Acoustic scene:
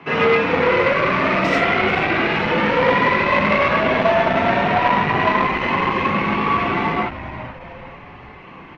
subway station